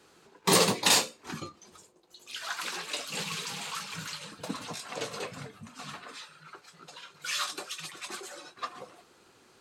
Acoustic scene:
kitchen